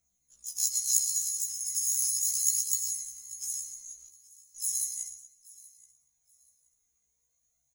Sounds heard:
rattle